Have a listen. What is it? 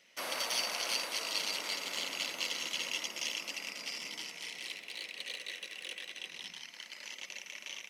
Fein angle grinder 125mm (electric) turned on, running freely and slowing down.